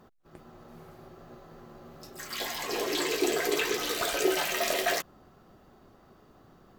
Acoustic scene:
restroom